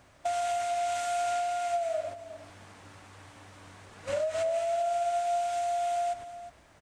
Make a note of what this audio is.
Steam Whistle at the Barncroft Mill Engine in Lancashire. Ambient escaping steam sound from a vent between blasts of whistle. Whistle was sounded once. Edited to give four blasts. Audio taken from a video camera recording
Barncroft-mill-engine-steam-whistle, field-recording, Live-steam